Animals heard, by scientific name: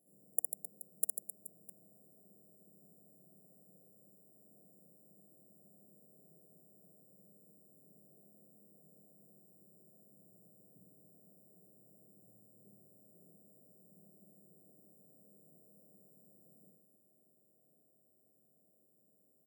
Tylopsis lilifolia